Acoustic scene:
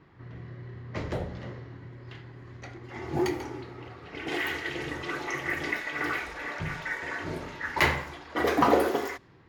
restroom